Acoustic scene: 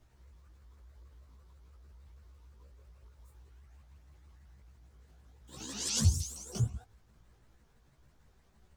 car